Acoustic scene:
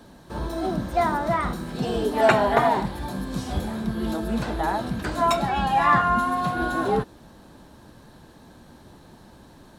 restaurant